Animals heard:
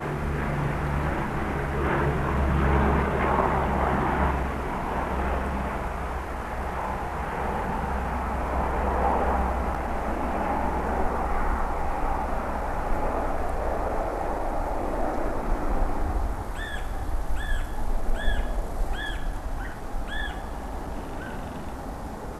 Yellow-bellied Sapsucker